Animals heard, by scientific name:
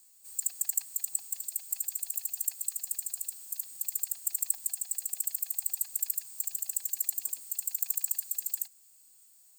Decticus albifrons